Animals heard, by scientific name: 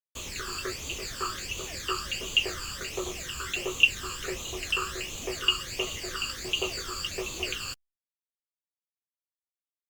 Boana faber, Elachistocleis bicolor, Physalaemus cuvieri, Sphaenorhynchus surdus